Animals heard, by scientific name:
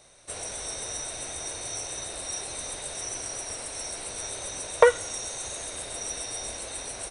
Boana faber